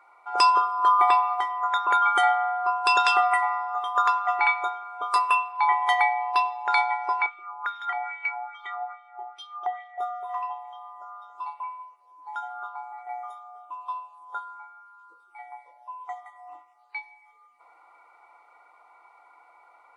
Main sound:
bell